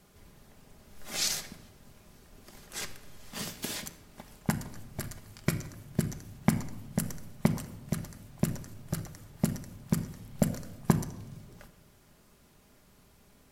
soil 17b boots shuffle tap
Shuffling on soil: boots. Recorded with a ZOOM H2 in a basement of a house: a wooden container placed on a carpet filled with soil. Normalized with Audacity.